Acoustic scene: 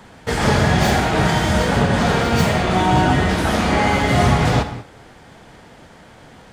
restaurant